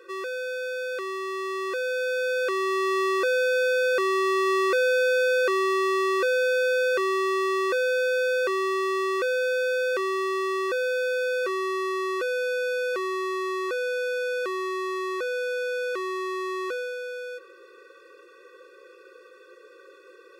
AMBULANCE FULL
Sonido de ambulancia emulado mediante sintetizadores de reason.
hospital, vehicle, ambulance